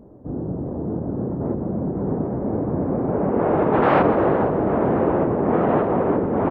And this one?
ARP Odyssey wind
ARP Odyssey rushing wind sound, created with noise generator and filter resonance.
analog, ARP, noise, Odyssey, synth, synthesizer, wind